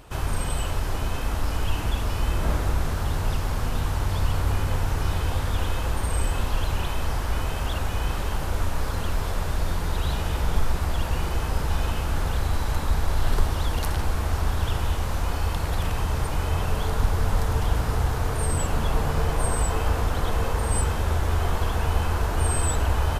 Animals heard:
Cedar Waxwing, Red-breasted Nuthatch, Red-eyed Vireo